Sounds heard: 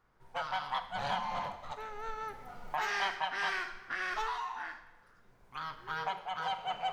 fowl, livestock and farm animals and working animals, animal